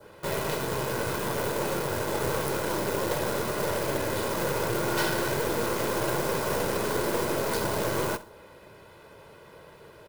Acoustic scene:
subway station